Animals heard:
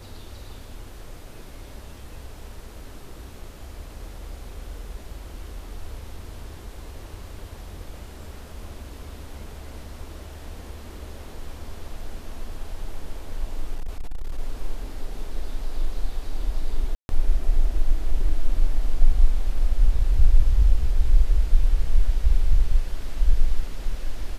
Ovenbird